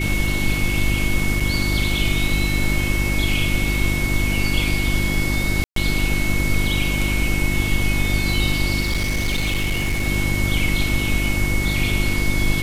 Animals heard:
Black-throated Blue Warbler, Eastern Wood pewee, Red-eyed Vireo, Wood Thrush